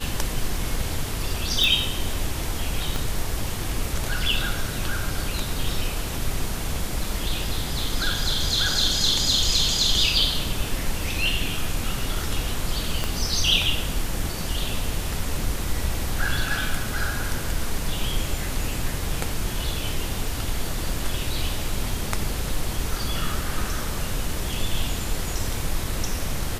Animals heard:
American Crow, Blackburnian Warbler, Ovenbird, Red-eyed Vireo